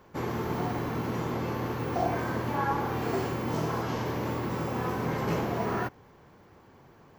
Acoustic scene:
cafe